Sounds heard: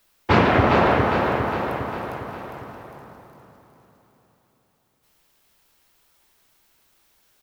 gunshot and gunfire, explosion